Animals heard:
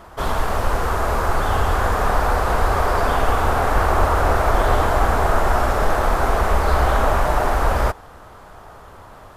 Red-eyed Vireo